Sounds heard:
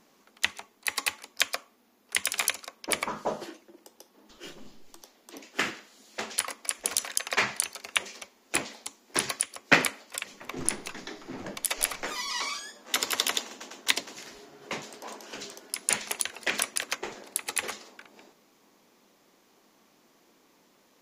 footsteps, keyboard typing, window open close